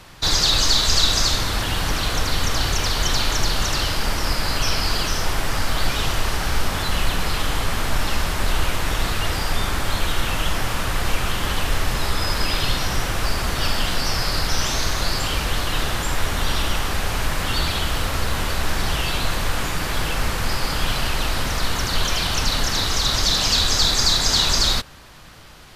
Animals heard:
Black-throated Blue Warbler, Black-throated Green Warbler, Louisiana Waterthrush, Ovenbird, Red-eyed Vireo